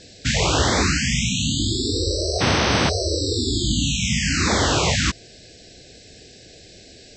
Random noise generator.
generative, noise